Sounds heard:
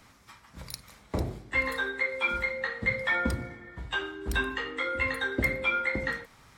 footsteps, phone ringing